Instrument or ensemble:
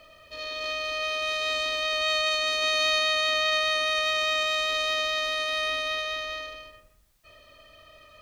violin